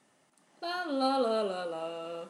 lalala-random
single-voice, female, choir